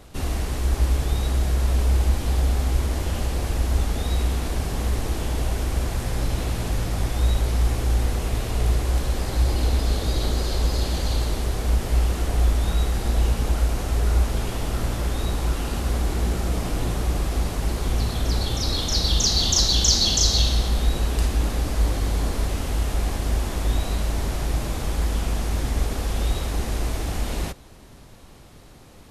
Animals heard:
Eastern Wood-Pewee, Ovenbird